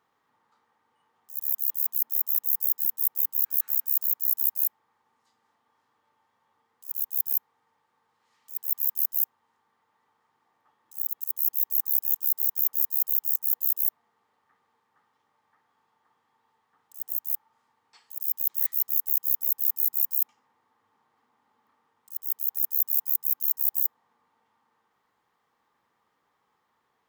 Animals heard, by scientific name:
Bicolorana bicolor